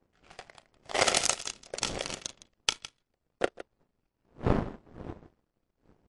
Metal compression fittings poured out of a plastic container onto a wooden table